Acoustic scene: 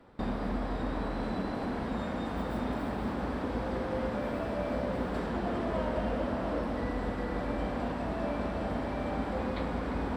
subway station